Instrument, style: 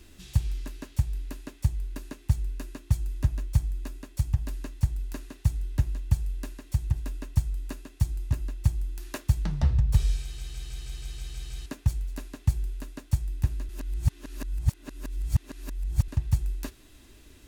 drum kit, afrobeat